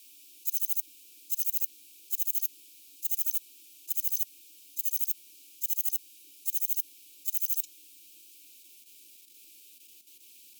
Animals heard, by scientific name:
Platycleis albopunctata